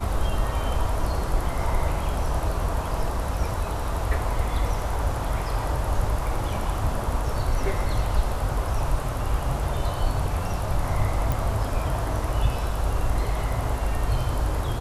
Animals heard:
Wood Thrush, unidentified bird